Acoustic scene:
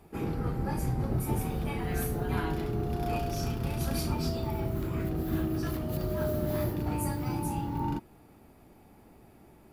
subway